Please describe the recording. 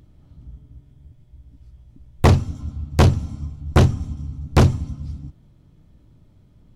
Desk Pound
Pounding a desk with my fist. Pretty Simple.
impact, heavy, pound, hit, desk, desk-pound, thump